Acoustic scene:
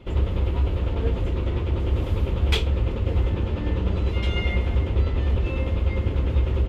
bus